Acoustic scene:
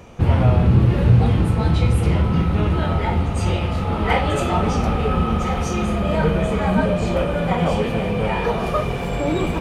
subway